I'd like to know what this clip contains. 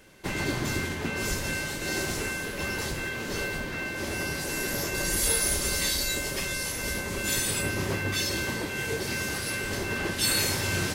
Freight Train Crossing
A perfect “freight train passing” sequence. A complete approach and departure starting with crossing alarm, and a few train whistles growing in loudness. The train was about 80 cars long. Listen all the way to the end to hear the bell stop as the train passes into the distance. Listen carefully and you can also hear the traffic blocking arm rising up. I got lucky here. I was in just the right place at the right time. Recorded on a Zoom H2 in Fort Langley, British Columbia, Canada.